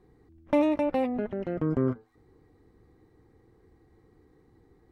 guitar melody 3
Improvised samples from home session..